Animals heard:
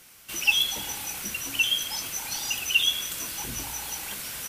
Ring-necked Dove